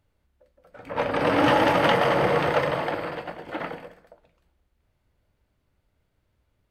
Wood On Rollers
A stereo recording of a length of wooden beam being pushed along a series of parallel steel tubular rollers, mounted with needle bearings in a framework (roll-off table). Rode NT-4 > Fel battery pre-amp > Zoom H2 line-in
machinery, wheels